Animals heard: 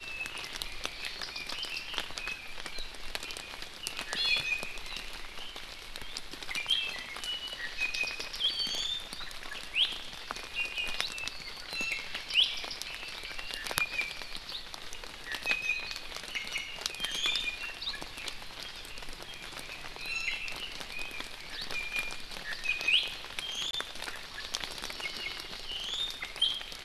Hawaii Amakihi, Iiwi, Red-billed Leiothrix